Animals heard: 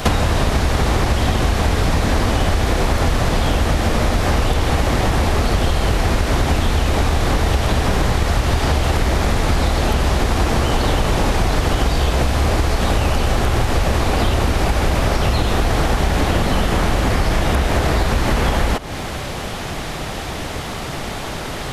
Red-eyed Vireo